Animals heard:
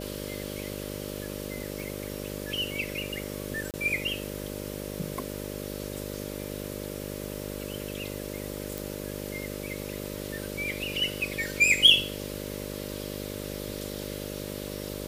Common Bulbul, White-browed Robin-Chat